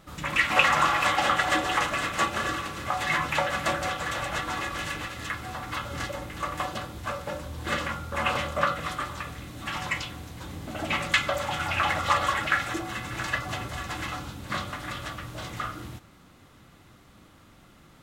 Radiator - Fills up with water
Hollow metallic liquidy sound of radiator filling up. Miscellaneous clicks and pops.
water, liquid, fills